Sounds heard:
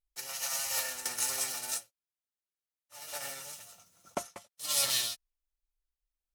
insect, wild animals, animal